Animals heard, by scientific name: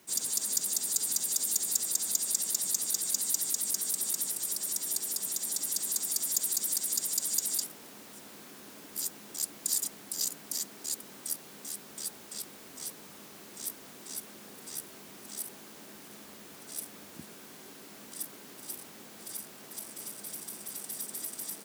Chorthippus apricarius